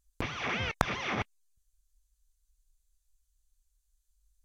Alien Weapon 007
This sound was created by the same process as the other sounds in this pack (see descriptions).
noise, amp-VST, experimental, arifact, Revalver-III, virtual-amp, amplifier, glitch, amp-modelling